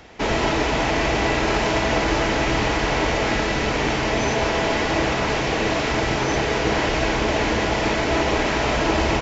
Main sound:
fan